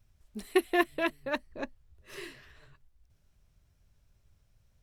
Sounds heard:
laughter, human voice